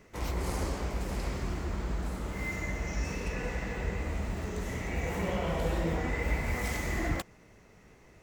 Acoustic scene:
subway station